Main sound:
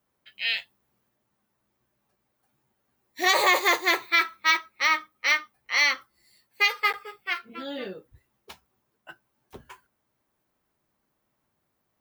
laughter